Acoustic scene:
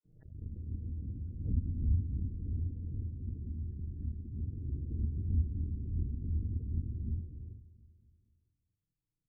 car